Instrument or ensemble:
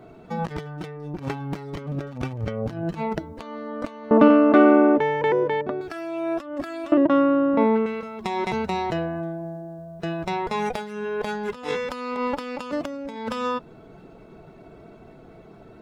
acoustic guitar